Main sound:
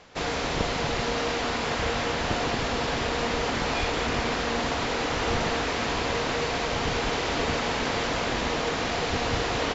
fan